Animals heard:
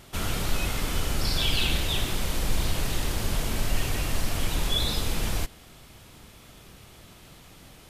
Blue-headed Vireo, Red-eyed Vireo